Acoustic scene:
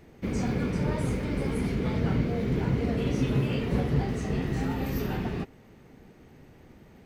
subway